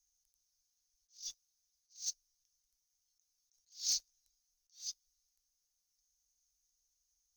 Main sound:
sniff